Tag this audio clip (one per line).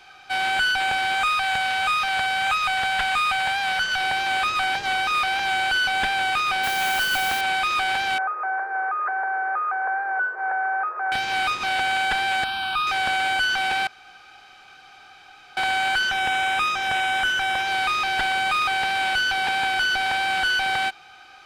cordless-phone
strange
click
buzz
interference
noise
tone
glitch
digital
electric
pulse
rhythm
electro-magnetic
EMF
am-radio
abstract
EMI
beep
pitch-bend
hiss
hum
charger
electronic
t
playing
lo-fi
radio-interference